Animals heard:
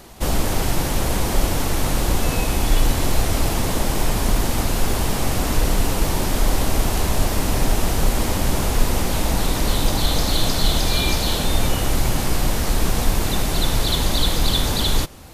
Hermit Thrush, Ovenbird